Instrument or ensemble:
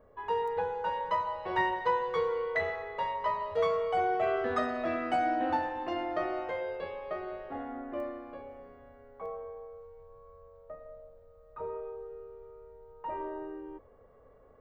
solo piano